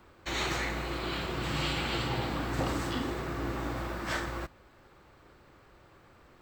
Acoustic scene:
elevator